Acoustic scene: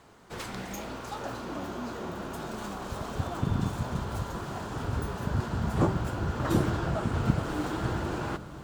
subway